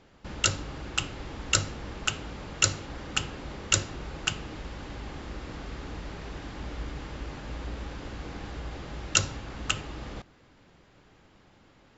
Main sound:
valve